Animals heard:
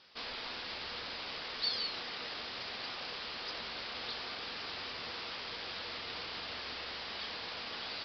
Hawaii Amakihi, House Finch